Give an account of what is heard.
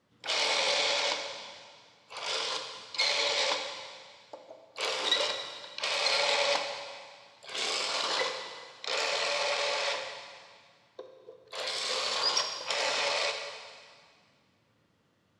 Dialing numbers on a rotary phone. Then, hanging and hanging up. You can hear the bell inside the phone when hanging.